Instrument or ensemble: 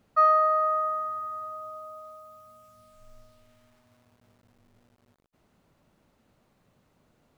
dan tranh